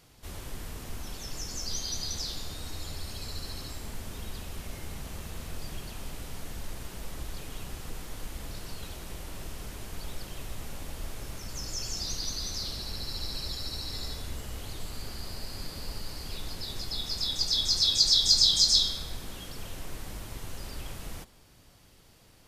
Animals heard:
Blackburnian Warbler, Chestnut-sided Warbler, Dark-eyed Junco, Eastern Wood pewee, Ovenbird, Pine Warbler, Red-eyed Vireo